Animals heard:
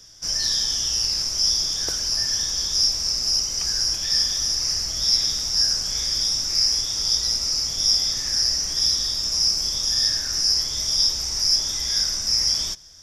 Black-faced Antthrush, Black-spotted Bare-eye, Dusky-throated Antshrike, Gray Antbird, Piratic Flycatcher